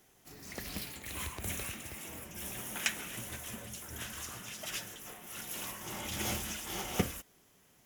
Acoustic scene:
kitchen